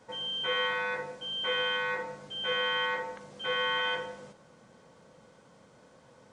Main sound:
alarm